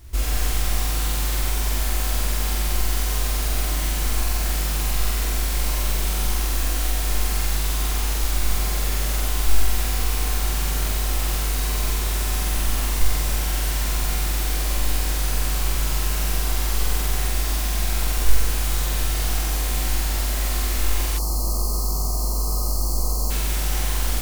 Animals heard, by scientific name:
Phaneroptera falcata